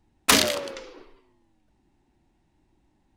Ricochet wood
snap, ting, wood, bang, metal, crack, pow, gun, ping, ricochet, shoot